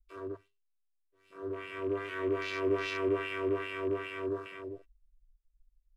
Retro Random Sound 06
electric wah wah wave with sounds in between.
Thank you for the effort.
old, electricity, original, 8bit, cool, computer, sample, woosh, effect, sound, retro, wave, tune, school